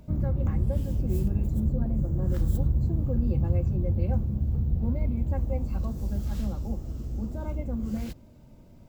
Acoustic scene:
car